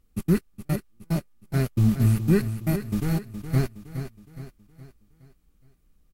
Beatbox 01 Loop 04 VocalBass@120bpm
Beatboxing recorded with a cheap webmic in Ableton Live and edited with Audacity.
The webmic was so noisy and was picking up he sounds from the laptop fan that I decided to use a noise gate.
This is a throat bass loop. The gate adds a bit of a strrange envelope to the sounds, and some noise still comes through. Also, I am not sure this loop has the tightest tempo.
Defenitely not the best sample in the pack, but still decided to upload it, in case it is of use for someone.
bass, loop, beatbox